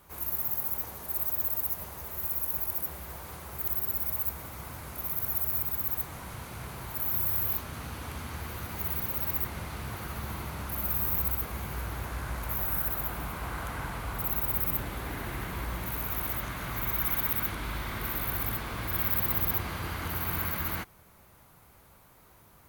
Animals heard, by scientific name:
Sorapagus catalaunicus